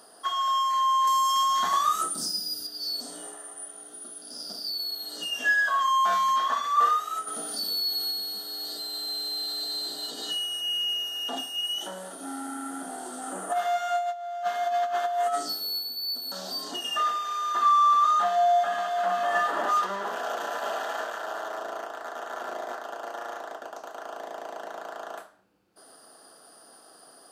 Electric guitar feedback. The signal is being routed from one amp into a small miniamp.